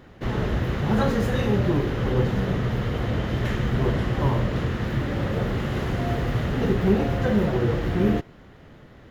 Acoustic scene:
subway station